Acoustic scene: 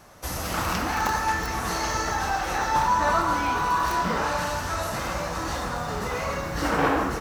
cafe